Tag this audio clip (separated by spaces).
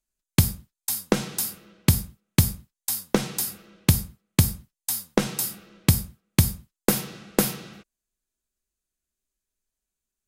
04 04-04 4 4-4 drum full kit pattern